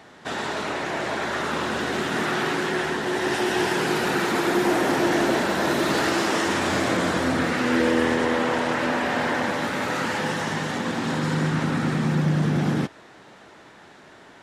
Road Noise 2
A busy highway in a city